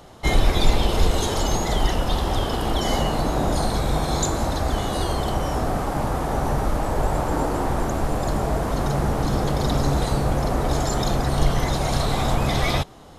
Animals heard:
Downy Woodpecker, unidentified bird